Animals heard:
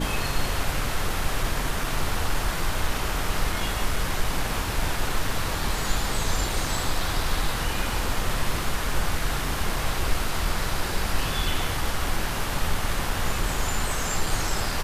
Black-throated Blue Warbler, Blackburnian Warbler, Ovenbird, Wood Thrush